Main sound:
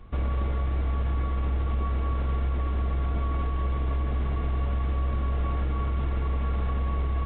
fan